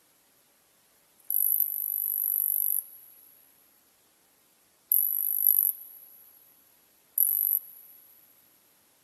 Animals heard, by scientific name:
Cyphoderris monstrosa